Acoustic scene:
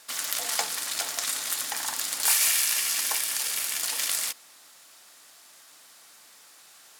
kitchen